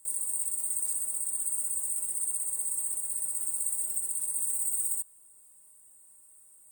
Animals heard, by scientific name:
Tettigonia viridissima